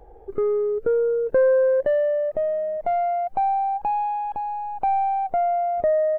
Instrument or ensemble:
electric guitar